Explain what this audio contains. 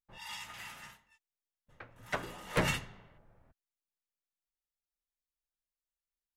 The sound of a metal door being opened.